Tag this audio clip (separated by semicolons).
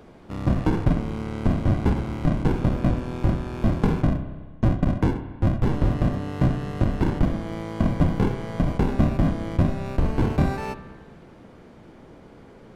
Music; Drums; Pixel